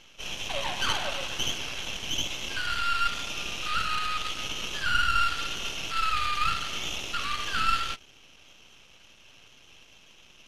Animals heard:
Black-faced Antthrush, Hauxwell's Thrush, Thrush-like Wren